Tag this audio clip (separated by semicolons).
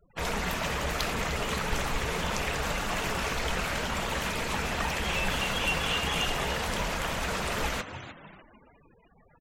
brook; creek; flowing; river; small; stream; water